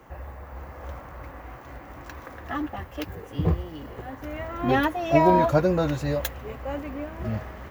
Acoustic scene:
car